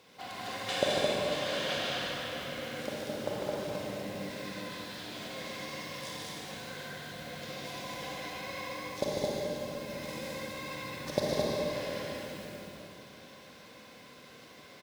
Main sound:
mosquito